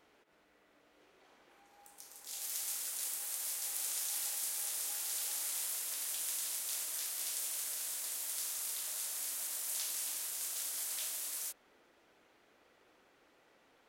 WATER SHOWER 001
Someone taking a real shower with ceiling height rain shower head.